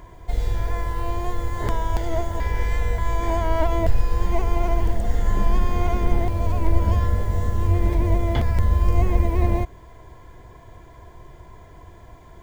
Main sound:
mosquito